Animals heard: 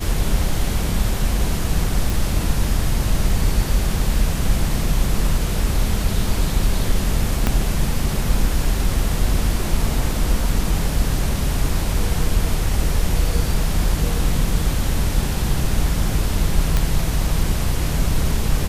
Black-throated Green Warbler, Mourning Dove, Ovenbird